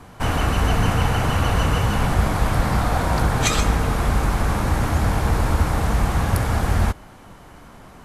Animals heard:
Common Grackle, Northern Flicker